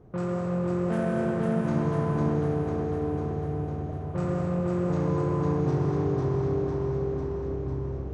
Pitched Bell 03
2, bell, iris, low, pitched, sampled, slow